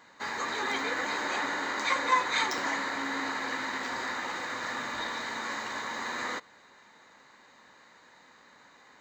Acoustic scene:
bus